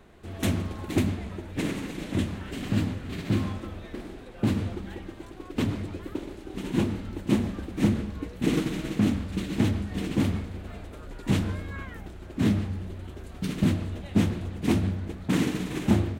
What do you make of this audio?
drums.parade
binaural recording of drums during a street parade. Voices. Recorded with in-ear Soundman OKM mikes. Processed with a hardlimiter at -0.5/+2dB / grabacion binaural de tambores en un desfile
band, binaural, field-recording, parade, sevilla, streetnoise